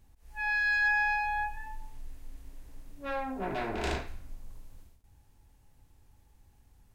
door creak 3
door creaking
recorded with a EDIROL R-09HR
original sound, not arranged
house, creak